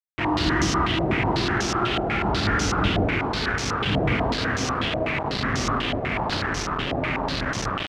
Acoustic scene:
subway station